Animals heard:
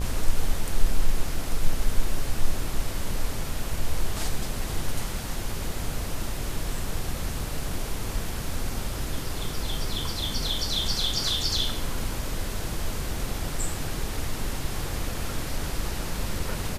Ovenbird